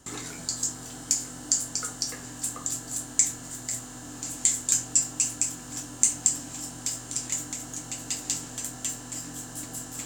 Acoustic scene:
restroom